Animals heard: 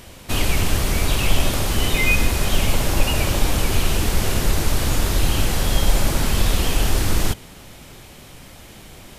American Robin, Red-eyed Vireo, Wood Thrush